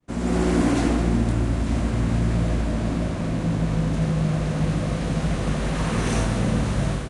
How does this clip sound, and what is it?
USJ Architecture Field Recording - Group 3 (2016)
Field Recording for the “Design for the Luminous and Sonic Environment” class at the University of Saint Joseph - Macao SAR, China.
The Students conducting the recording session were: Victory Igbinobaro and Andrew Jong
Field-Recording, Macau, Soundscape, University-of-Saint-Joseph